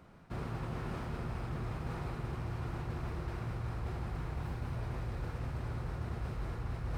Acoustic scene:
subway